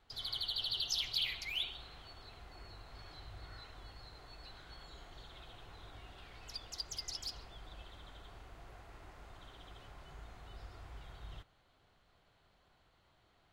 can´t wait for springtime
A short clip of things to come...and it isn´t even winter yet. Sony PCM-D50 and Shure WL183 microphones.
harzmountains, spring, field-recording, harz, bird, birdsong